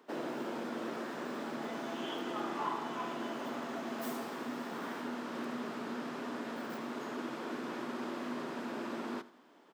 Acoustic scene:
subway station